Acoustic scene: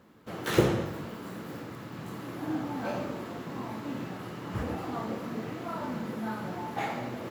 crowded indoor